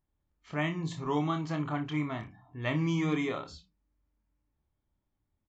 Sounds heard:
speech, human voice